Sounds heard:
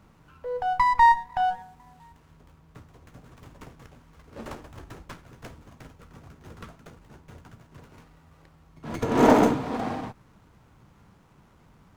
cutlery dishes, keyboard typing, phone ringing